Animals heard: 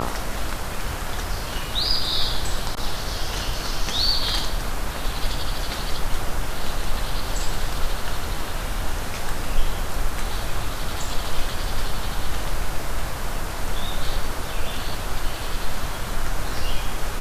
Eastern Phoebe, Ovenbird, Red-eyed Vireo, Unknown Mammal